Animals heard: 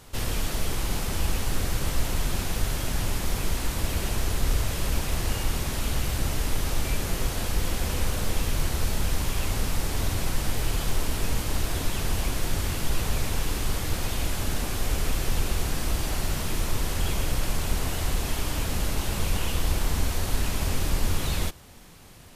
Red-eyed Vireo